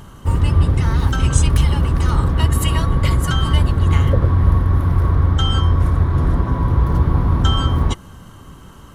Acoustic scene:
car